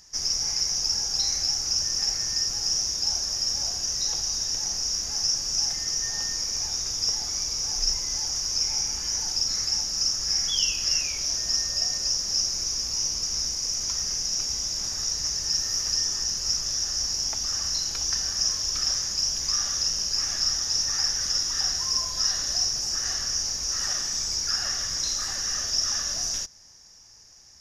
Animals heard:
Black-faced Antthrush, Collared Trogon, Gray Antbird, Hauxwell's Thrush, Mealy Parrot, Ringed Antpipit, Screaming Piha, Straight-billed Woodcreeper, Thrush-like Wren